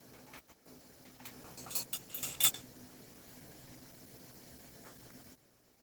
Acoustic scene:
kitchen